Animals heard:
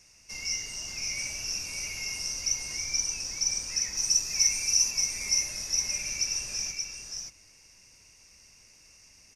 Elegant Woodcreeper, Hauxwell's Thrush, Plumbeous Pigeon, Solitary Black Cacique